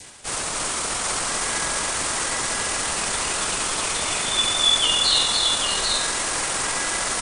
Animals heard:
Black-throated Green Warbler, Ovenbird, Red-breasted Nuthatch